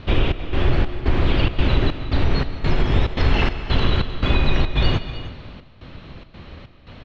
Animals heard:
Eastern Wood pewee, Red-eyed Vireo, Winter Wren